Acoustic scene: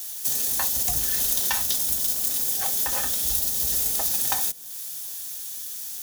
kitchen